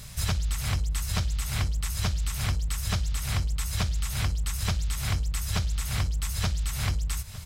This is my own composition. Made with free samples from the internet, made loops with it, and heavy processing through my mixer and guitaramp, and compressor.
loop, beat, techno, hard